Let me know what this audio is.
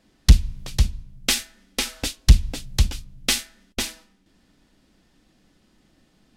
4/4 beat 120bpm
120bpm, 4, beat, drum, drum-loop, drums, loop, rhythm, rhythmic